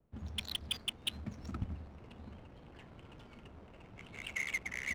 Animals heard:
African Thrush